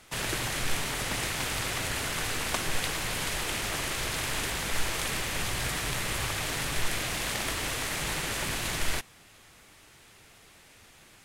Female Tawny in the rain
Female Tawney owl calling in a summers night rain shower.
Rain-birds, Owl, Tawny-owl